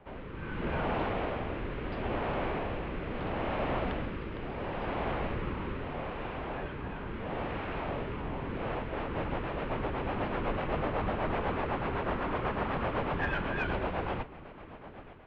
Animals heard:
Blue Jay, Yellow-rumped Warbler